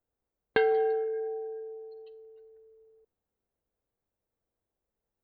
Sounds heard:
glass, bell